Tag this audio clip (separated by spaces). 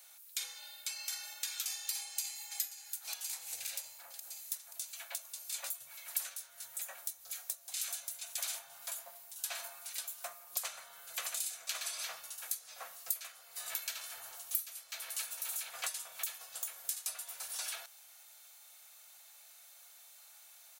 creepy horror poltergeist uncanny